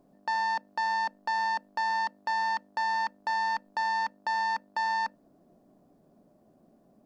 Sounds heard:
alarm